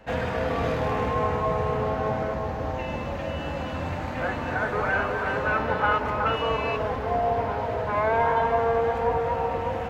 Muezzin on a busy street in Giza (short recording)
A muezzin is singing in the evening in Al Mansoureya Rd, Al Haram, Gizeh, Egypt. The road is full of traffic and many people sound the horn.
Recorded from a roof top.
street, traffic